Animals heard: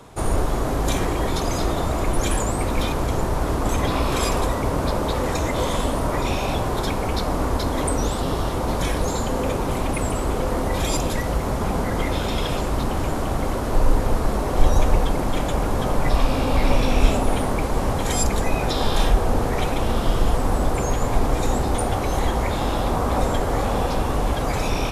Common Grackle, Red-winged Blackbird, unidentified bird